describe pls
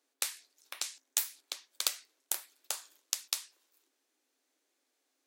popping bag
Popping plastic bag
aplastar, bag, ballon, bolsa, pl, plastic, pop, popping, stico